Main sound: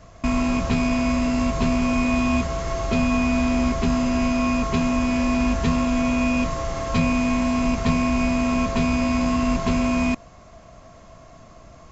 slide rail